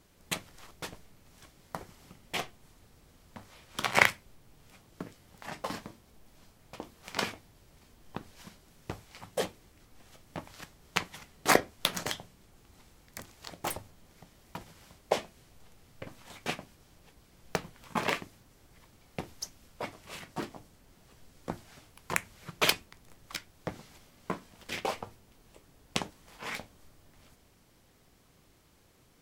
concrete 11b sneakers shuffle
Shuffling on concrete: sneakers. Recorded with a ZOOM H2 in a basement of a house, normalized with Audacity.
footstep, footsteps, step, steps